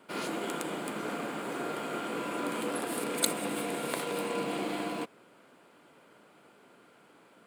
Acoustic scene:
subway